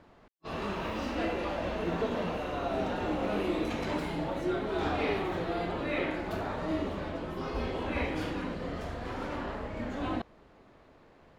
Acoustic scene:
cafe